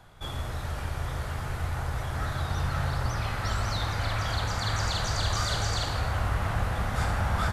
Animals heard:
American Crow, Common Yellowthroat, Gray Catbird, Ovenbird